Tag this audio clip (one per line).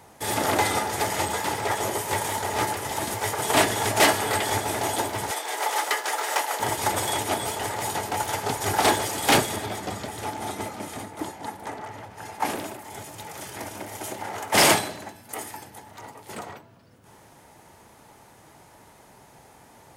hallway
hospital
rattle
rhythmic
trolley
wheels